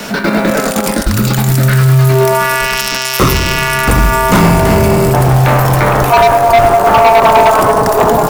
Another attempt at making the sound of a transformer, with the elements rearranged into a (hopefully) more logical order.